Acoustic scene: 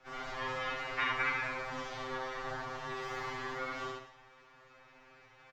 residential area